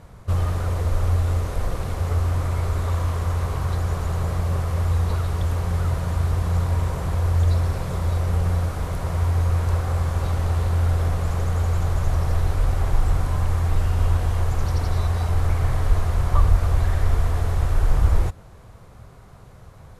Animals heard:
Black-capped Chickadee, Canada Goose, Red-bellied Woodpecker